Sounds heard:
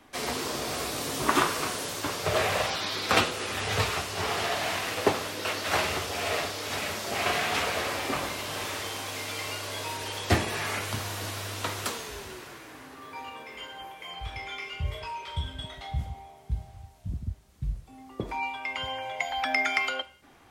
footsteps, phone ringing, vacuum cleaner